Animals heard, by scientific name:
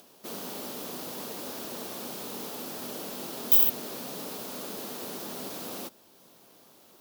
Isophya modestior